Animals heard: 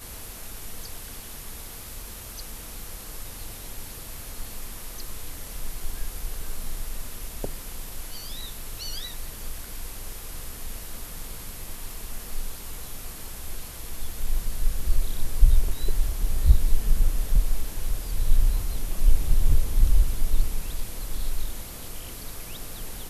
Eurasian Skylark, Hawaii Amakihi, House Finch